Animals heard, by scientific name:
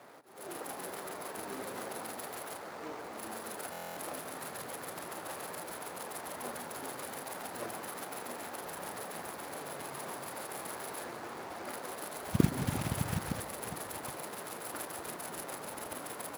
Tettigonia viridissima